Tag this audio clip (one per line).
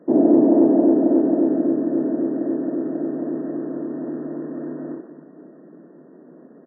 bass
droney
low
voice